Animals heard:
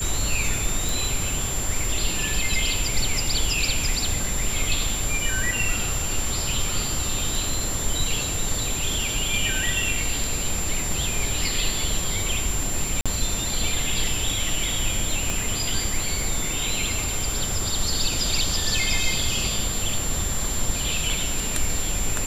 Blackburnian Warbler, Eastern Wood pewee, Ovenbird, Red-eyed Vireo, Rose-breasted Grosbeak, Veery, Wood Thrush